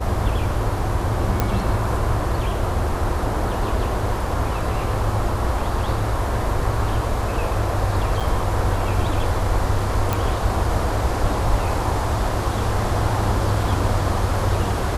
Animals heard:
Baltimore Oriole